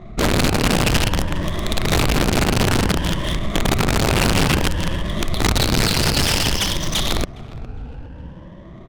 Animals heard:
Eastern Wood pewee, Ovenbird, Red-eyed Vireo, Wood Thrush